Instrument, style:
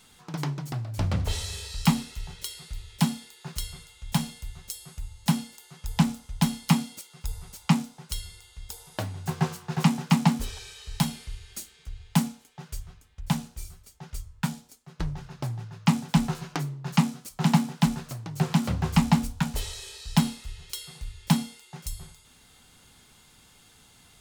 drum kit, rock